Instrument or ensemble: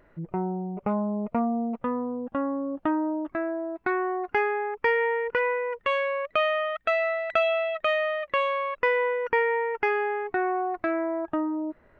electric guitar